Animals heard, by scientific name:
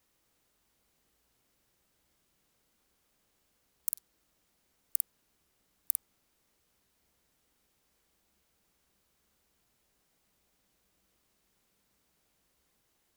Tylopsis lilifolia